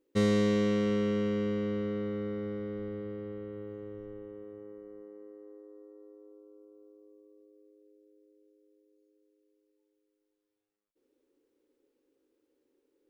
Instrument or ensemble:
harpsichord